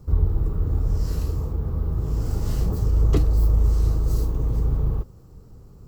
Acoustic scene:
car